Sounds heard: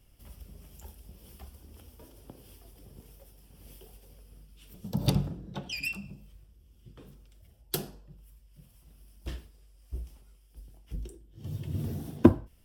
door open close, footsteps, light switch, wardrobe drawer open close